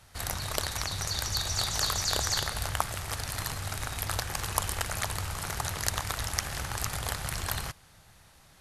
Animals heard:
Black-capped Chickadee, Ovenbird